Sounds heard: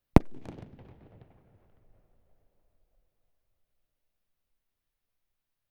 fireworks, explosion